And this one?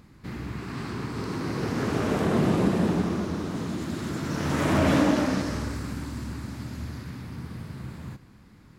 Traffic mel 1
italy, traffic, field-recording, cars, main-street